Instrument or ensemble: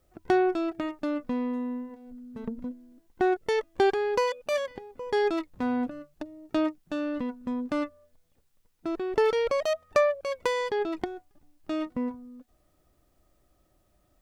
acoustic guitar